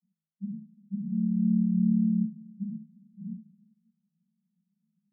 cello-1-Tanya v
short loop .made in cubase
cello, domain, strings, public, dark, sample